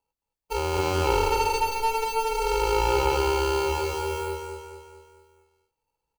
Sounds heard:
trumpet, brass instrument, musical instrument, music